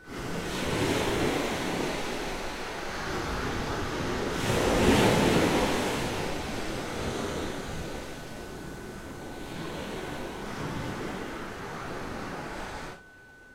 Waves breaking on a sandy beach, at medium distance. Recorded on Barra del Rompido Beach (Huelva province, S Spain) using Primo EM172 capsules inside widscreens, FEL Microphone Amplifier BMA2, PCM-M10 recorder.
beach, field-recording, Spain, splash, surf, water, waves